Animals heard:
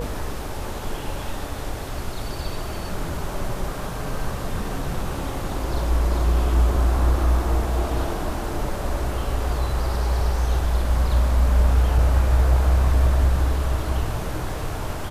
Black-throated Blue Warbler, Broad-winged Hawk, Ovenbird, Red-eyed Vireo